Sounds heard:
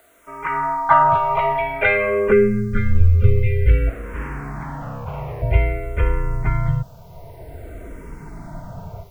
plucked string instrument, musical instrument, music